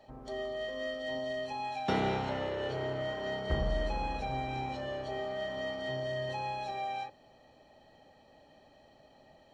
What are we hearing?
Dulcet flute - Music track
Dulcet flute.
Synths:Ableton live,Kontakt.